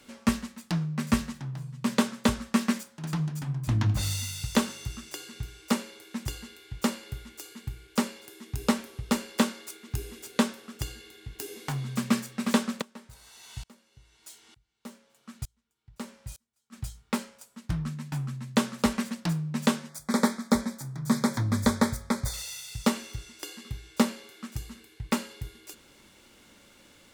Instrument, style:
drum kit, rock